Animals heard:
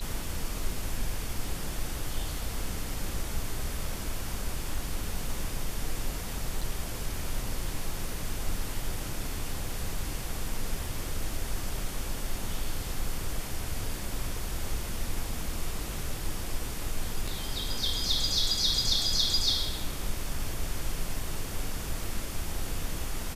Blue-headed Vireo, Ovenbird